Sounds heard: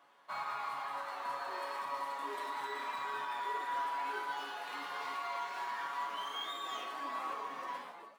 screaming, crowd, cheering, human voice, human group actions